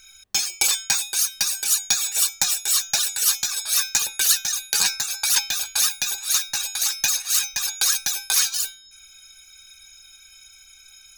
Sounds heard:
cutlery and silverware, domestic sounds and home sounds